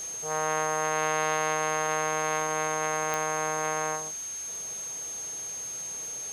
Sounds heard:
brass instrument, musical instrument, music